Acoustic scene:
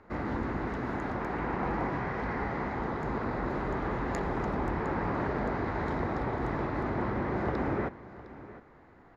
street